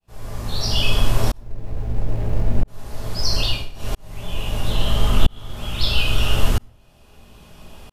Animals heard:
Red-eyed Vireo, Scarlet Tanager